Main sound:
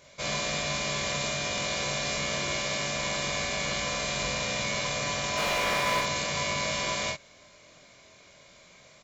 pump